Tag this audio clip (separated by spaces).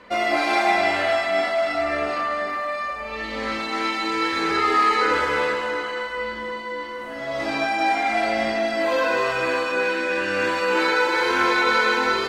accordion loop music